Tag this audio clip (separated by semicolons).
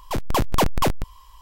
game; 8; SFX